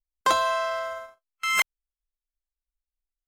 Pick up
sound effect i made from an ipad app
effects, funny, games, sfx, sound